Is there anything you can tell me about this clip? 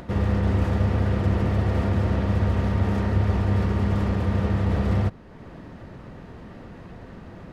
Fan Ventilation Mono 2
Recording made of ventillation i Lillehammer Norway
ambiance, ambient, atmosphere, city, field-recording